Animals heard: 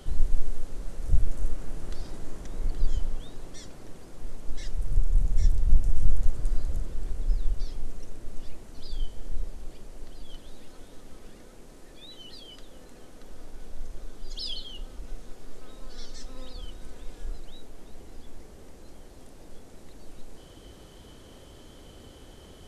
Hawaii Amakihi